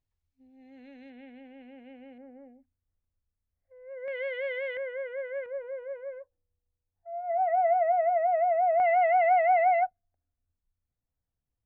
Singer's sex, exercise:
female, long tones